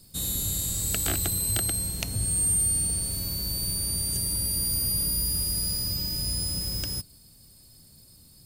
Canon DOS D30 (3x with flash)
A Canon DOS D30. This is a nice digital camera.
Auto focus sounds two beeps and SLR shutter click. Three shots with flash on. I'm pretty sure this camera is making these sounds naturally (mechanically) and the shutter click is not synthesized.
This is a similar sound to "Canon DOS D30 (single)" but with the high pitched flash. Notice how the flash sound stops when the auto focus servo engages.
AKG condenser microphone M-Audio Delta AP